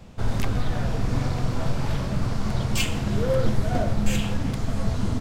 Pier na 25
Longitude: - 38.96345258
Latitude: - 12.60617109
Elevação: 5 m
Local: Pier
Bairro: Centro
Data: 10\06\16
Hora: 10:02
Descrição: Carros passando na rua, oficina de motos e agua
Gravador: Sony D50
Tags (palavras-chave): cachoeira Pier Agua e Oficina
Duração: 01:45
Autor: Gilmário e Wesley
25, brasil, cachoeira, cars, motor, pier, water